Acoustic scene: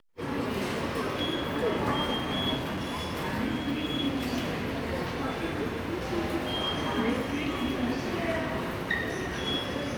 subway station